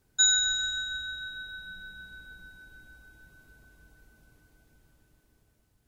Bike bell 02
Bicycle bell recorded with an Oktava MK 012-01